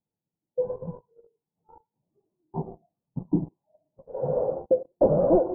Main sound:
cough